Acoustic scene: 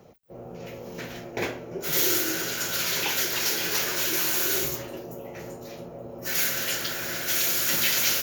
restroom